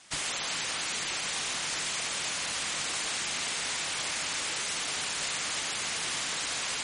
Forest WildRiver Atmo
Normally this is a small creek in the forest - but this time after 4 Days of constant rain, the creek became a river - and ran wildly through the forest. This pack contains different recordings from further away and close up of the flowing creek. So could be useful for a nice soundmontage of getting closer to a waterstream or hearing iht from a distance.....